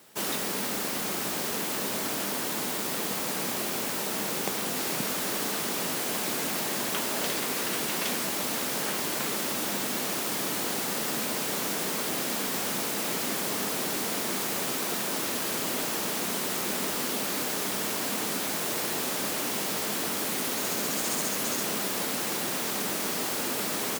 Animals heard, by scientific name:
Stenobothrus stigmaticus